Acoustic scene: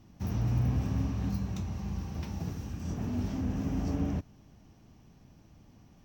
bus